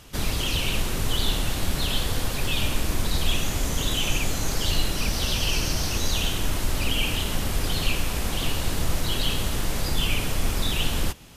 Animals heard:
Black-and-white Warbler, Black-throated Blue Warbler, Chestnut-sided Warbler, Red-eyed Vireo